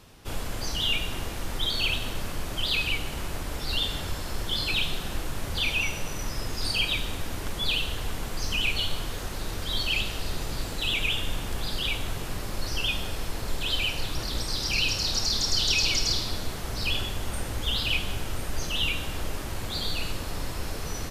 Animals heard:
Black-throated Green Warbler, Ovenbird, Red-eyed Vireo